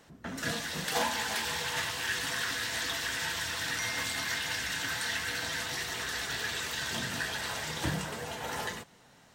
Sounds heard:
phone ringing, toilet flushing